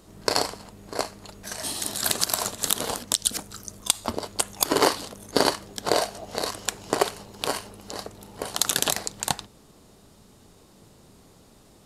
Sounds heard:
chewing and mastication